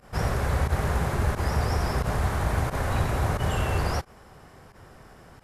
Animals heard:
Solitary Sandpiper